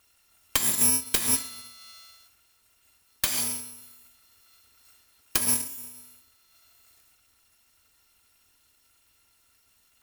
Sword hits
Made with a table knife and a dagger
blade, clash, combat, dagger, duel, fight, katana, knife, knight, medieval, metal, slash, sword, swordfight